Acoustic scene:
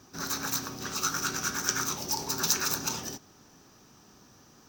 restroom